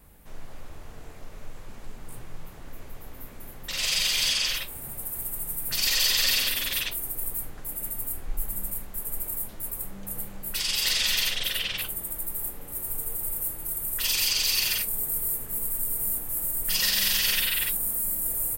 2 baby pionus (parrots) screaming on the roof in the interior of Minas Gerais, Brazil.
Twin sound: neighing horse